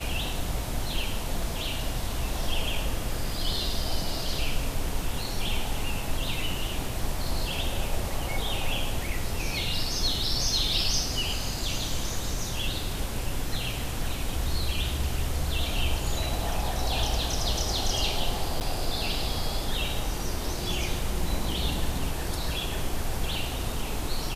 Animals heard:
Black-and-white Warbler, Chestnut-sided Warbler, Common Yellowthroat, Eastern Wood pewee, Ovenbird, Pine Warbler, Red-eyed Vireo, Scarlet Tanager